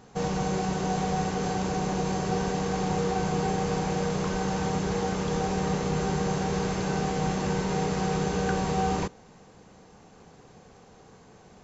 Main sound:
pump